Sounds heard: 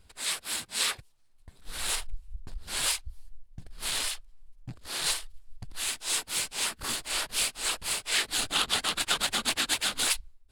tools